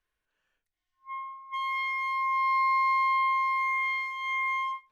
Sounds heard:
wind instrument and woodwind instrument, musical instrument, music